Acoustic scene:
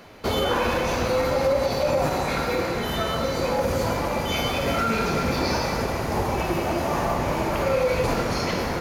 subway station